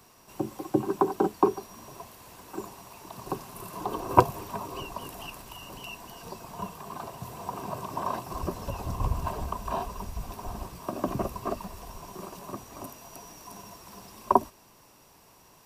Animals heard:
Kikuyu White-eye